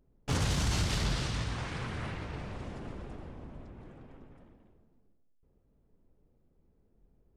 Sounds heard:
explosion